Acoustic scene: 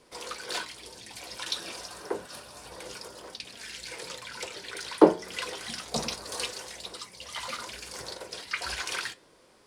kitchen